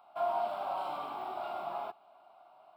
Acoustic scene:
crowded indoor